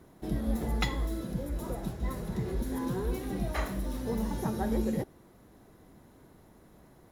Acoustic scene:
restaurant